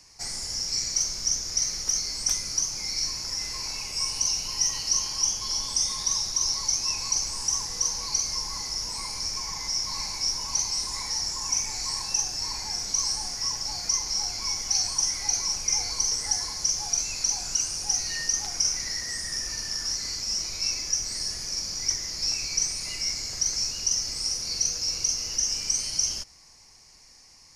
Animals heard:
Black-faced Antthrush, Black-tailed Trogon, Dusky-throated Antshrike, Gray-fronted Dove, Hauxwell's Thrush, Paradise Tanager, Plain-winged Antshrike, Thrush-like Wren